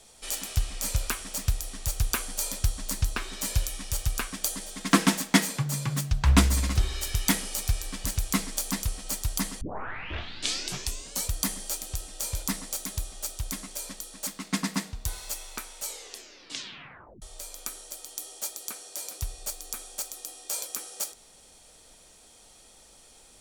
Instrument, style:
drum kit, jazz